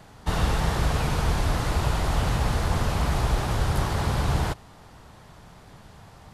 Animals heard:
Blue Jay